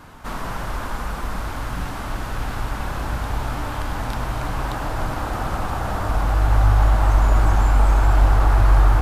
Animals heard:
Blackburnian Warbler